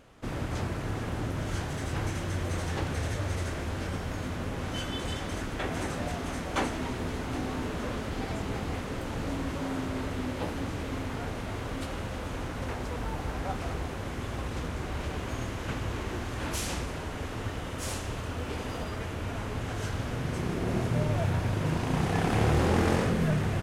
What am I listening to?
traffic light mopeds echo people before bridge Marseille, France MS
Marseille, light, traffic, mopeds